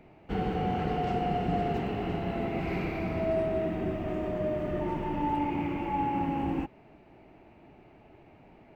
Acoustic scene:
subway